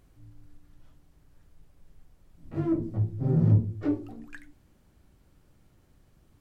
Wasser - Badewanne halbvoll, Bewegung
Half-filled bathtub with movement sounds
field-recording, bathtub, movement